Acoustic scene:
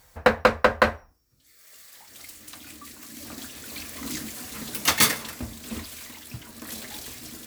kitchen